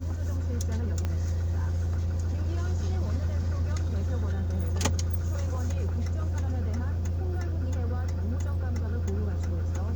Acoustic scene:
car